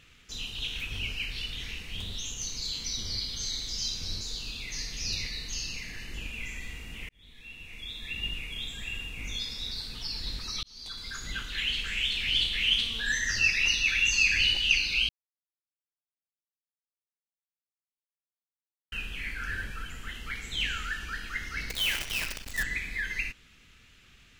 Birds in Kalopa State Park
Stereo ambient field recording of honeycreepers calling at mid-day in the koa foest in Kalopa State Park on the Big Island of Hawaii, made using an SASS. Occasional distant coqui frog calls.